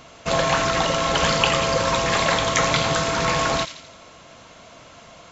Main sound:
pump